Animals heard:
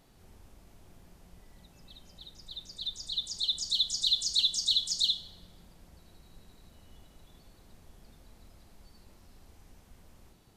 Hermit Thrush, Ovenbird, Winter Wren